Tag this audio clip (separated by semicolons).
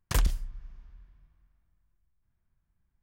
Airgun; field; tools; recording